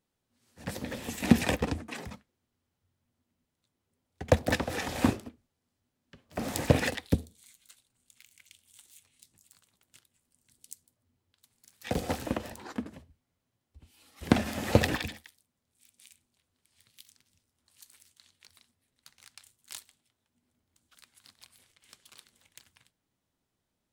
Pulling object (cord-cable) from a cardboard box
Pulling object (extension cord/cable) from a cardboard box, then handling the cord, a bit.
box, cardboard, cord, handling, pulling